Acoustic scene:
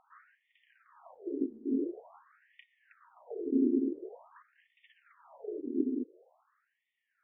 car